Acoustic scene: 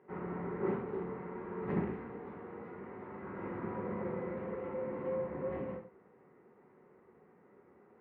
bus